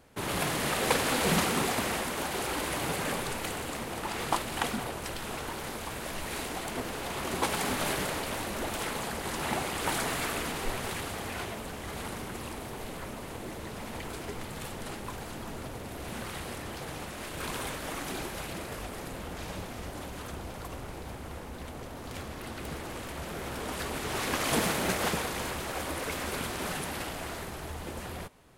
Mar sobre las piedras escollera
Olas de mar pasando por entre las piedras, tomado con el micrófono desde arriba.
Sea waves passing through the stones, recorded from above.